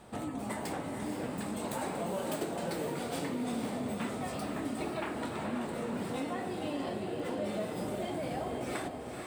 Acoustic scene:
restaurant